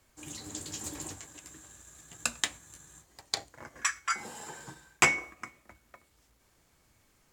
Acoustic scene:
kitchen